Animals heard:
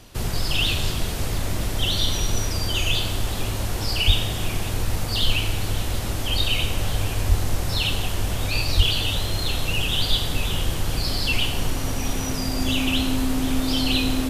Black-throated Green Warbler, Eastern Wood pewee, Red-eyed Vireo, Scarlet Tanager